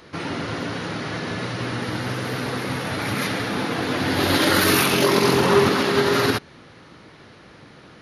graffito uccello masaccio
florence, ambient-noise, background-noise, firenze, noise, city, background, ambient, car